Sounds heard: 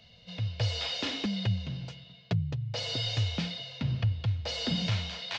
drum kit, percussion, musical instrument, music